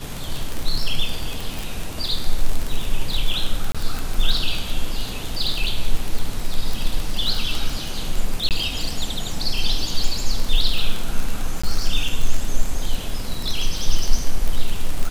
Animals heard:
American Crow, Black-and-white Warbler, Black-throated Blue Warbler, Chestnut-sided Warbler, Mourning Warbler, Red-eyed Vireo